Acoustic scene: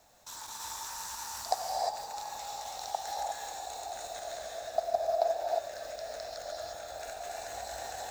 restroom